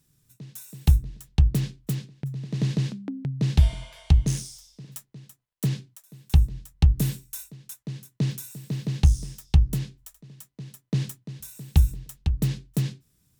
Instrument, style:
drum kit, rock